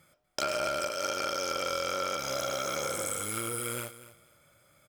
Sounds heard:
burping and eructation